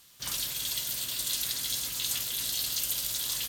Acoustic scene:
kitchen